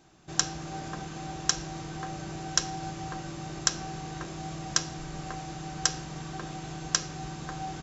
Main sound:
valve